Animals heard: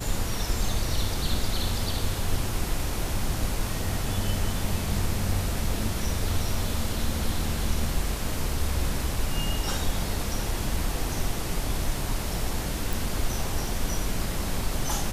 Brown Creeper, Hermit Thrush, Ovenbird, Red Squirrel